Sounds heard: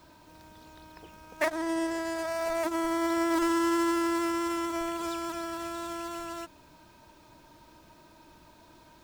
insect, wild animals, animal